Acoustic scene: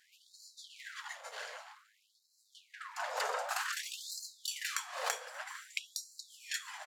kitchen